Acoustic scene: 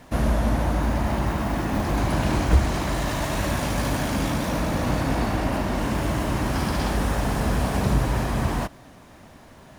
street